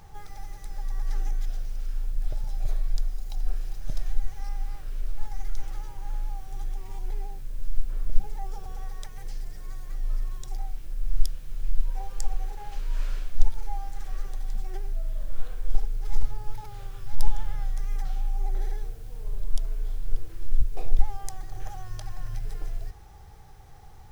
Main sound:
mosquito